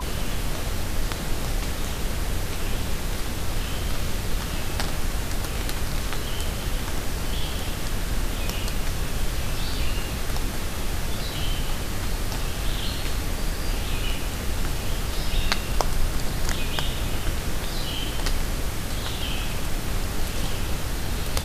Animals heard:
Red-eyed Vireo